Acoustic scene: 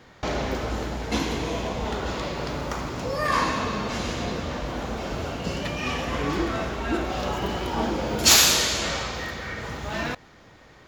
crowded indoor